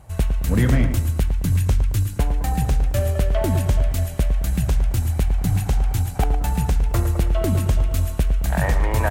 Techno loop with voice samples. 8 Bars. Someone is not to be believed!